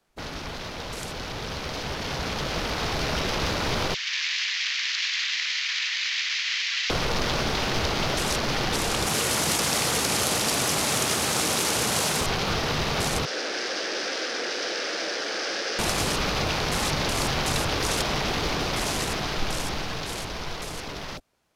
Þingvellir waterfall hard 2
sound of waterfall in Þingvellir, iceland
ingvellir, waterfall